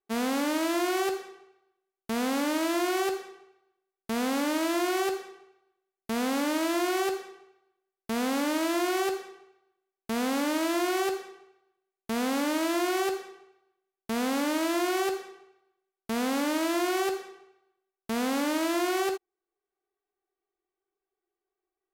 Alarm sound as being used in 1990s space craft and alien space ships of the united terran planet union.
Modeled in Audacity: 220 Sawtooth, +10 Semitones sliding shift, +silence, +Freeverb (0.3, 0.5, 0.5, 0.8, 0.4), +Normalize.